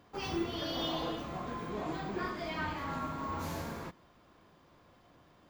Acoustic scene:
crowded indoor